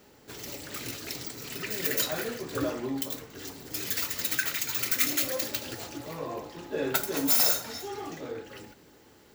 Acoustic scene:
kitchen